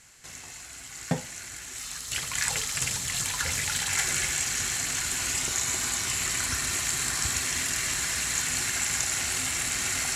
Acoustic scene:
kitchen